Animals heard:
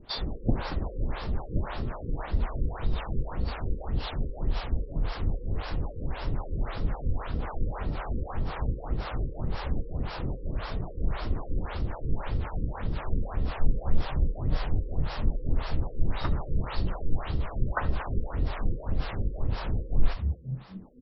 Eastern Wood pewee, Mourning Warbler